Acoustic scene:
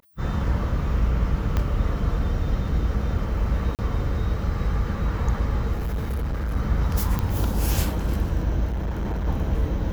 car